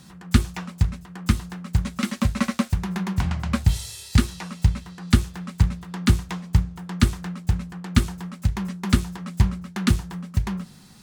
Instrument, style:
drum kit, rock